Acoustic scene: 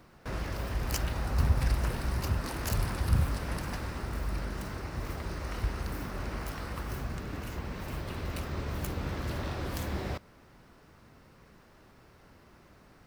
residential area